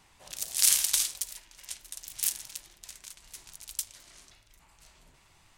metal shop hoist chains thick rattle clack slap2
chains, hoist, metal, rattle, shop, thick